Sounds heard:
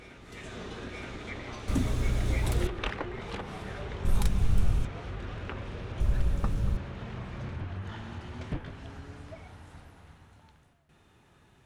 vehicle